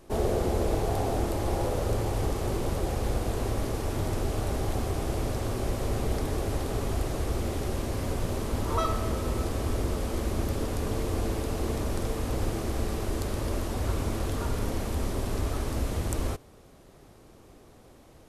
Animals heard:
Canada Goose